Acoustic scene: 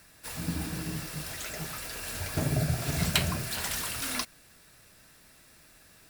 kitchen